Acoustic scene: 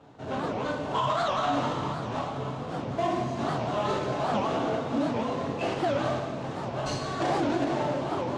crowded indoor